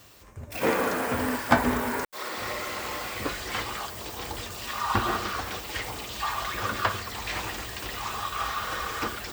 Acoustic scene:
kitchen